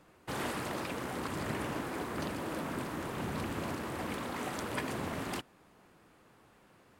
Recording of a pier in Vado Ligure (Italy), during a windy night.